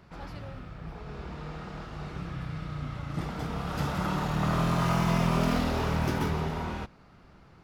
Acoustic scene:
residential area